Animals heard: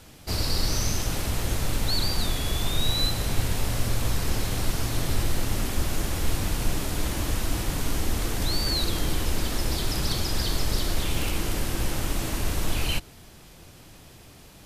Black-throated Blue Warbler, Eastern Wood pewee, Ovenbird, Red-eyed Vireo